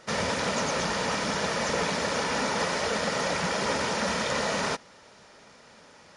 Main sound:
stream or river